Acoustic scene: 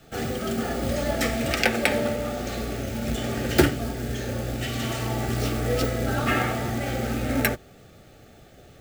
restaurant